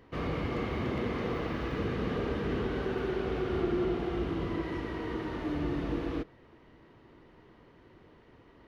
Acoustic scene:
subway station